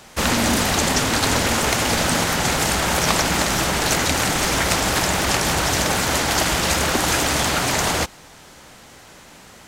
Rain With Cars
It was raining one night so I used a Sony PX720 Digital Voice Recorder to catch some hopefully cool atmospheric type sounds. I placed the recorder next to my apartment window and stepped away for a few minutes. My window is situated right next to a rain-gutter so you hear the rain hitting the pavement along with the rain flowing down the gutter. You also hear four different cars drive by during the recording. Well that's about it hopefully these sounds are of some use to people.